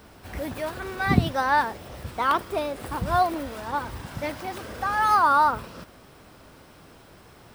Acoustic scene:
residential area